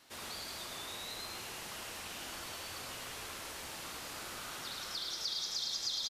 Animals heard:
American Crow, Eastern Wood pewee, Ovenbird